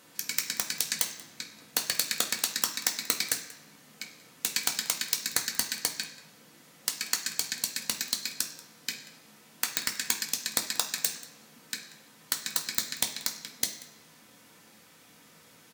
mySound GWAEtoy felt tip pens
Etoy, colour, mySound, texture